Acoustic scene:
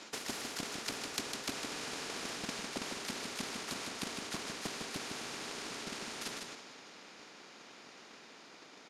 kitchen